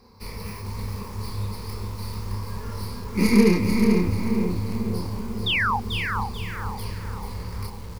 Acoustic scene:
park